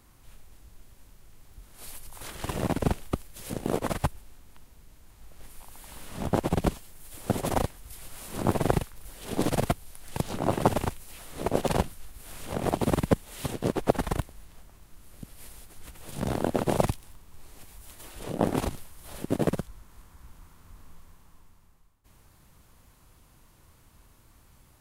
Close-micd Snow Steps
Don't often get snow here in the UK so thought I'd grab the opportunity. My ankle bone cracks at -0'21"!
crunch, Field-recording, snow, snow-crunch, steps, walking-through-snow